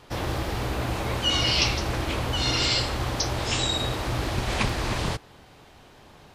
Ambient snippet recorded at Busch Wildlife Sanctuary with Olympus DS-40.
nature, field-recording, ambient